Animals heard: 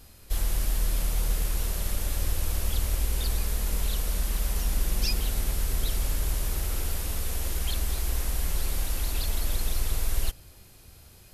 Hawaii Amakihi, House Finch